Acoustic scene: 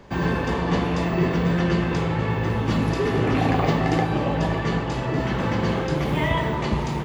cafe